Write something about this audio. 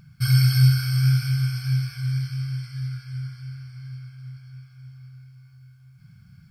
Result of a Tone2 Firebird session with several Reverbs.
dark, reverb